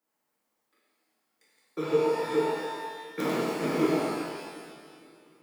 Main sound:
cough